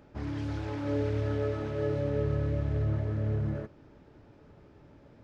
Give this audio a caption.
relaxation music #2
Relaxation Music for multiple purposes created by using a synthesizer and recorded with Magix studio.
Edit: My first sound that has 1000 downloads! Thank you everyone!